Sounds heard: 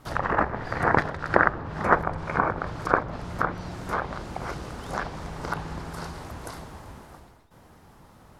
walk and footsteps